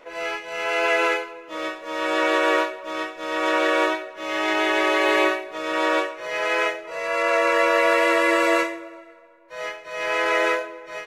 Cello Song
Soundtrack, Drama, Happy, Nostalgia